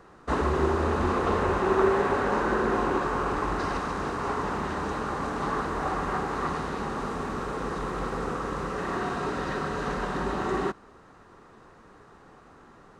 night atmo
atmo, night